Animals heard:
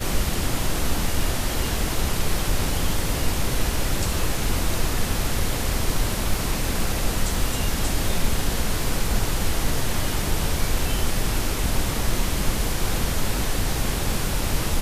Hermit Thrush